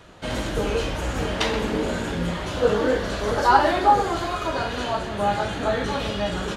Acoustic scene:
cafe